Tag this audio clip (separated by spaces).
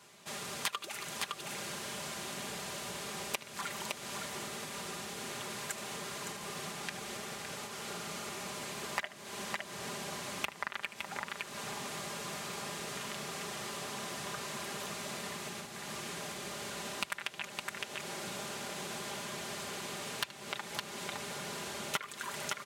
stone quarry waterfall near rocks falling smash